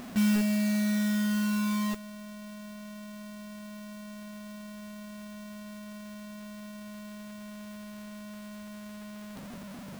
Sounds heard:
mallet percussion, percussion, musical instrument, music